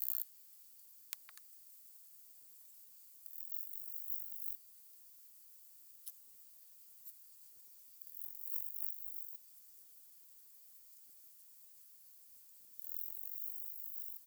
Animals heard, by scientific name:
Stenobothrus rubicundulus